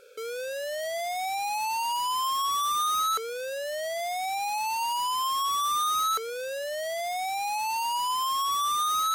MINISCALCO Selena 2018 2019 PoliceSiren
For this sound, I chosed to create a police siren sound. So I chosed to generate a tweet and I chose a square waveform. I chose a frequency increasing from 440 Hz to 1320 Hz. As I wanted a repetitive sound, I chose that my square wave should be short to be able to repeat it dynamically (3 seconds). Finally, once my wave is over, I simply create a repetition of it.
Description - Typologie de Schaeffer
Masse : Son cannelé
Timbre: Acide
Grain : Son lisse
Allure : Pas de vibrato
Dynamique : Début du son assez violent, le son en lui-même est graduel
Profil mélodique: Variation serpentine
Profil de masse : un son avec une seule note mais plusieurs hauteurs qui montent dans les aigus